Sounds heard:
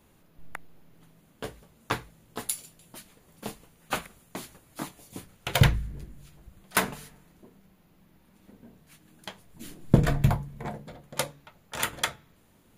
door open close, footsteps, keychain